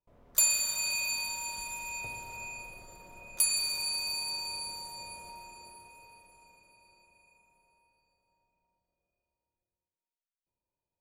Bell reverb
A bell with a slight reverb added.
bell, reverb